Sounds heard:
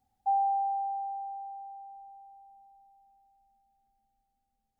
mallet percussion, percussion, musical instrument, music